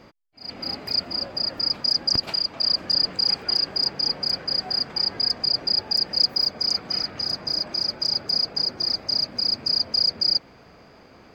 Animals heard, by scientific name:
Gryllus bimaculatus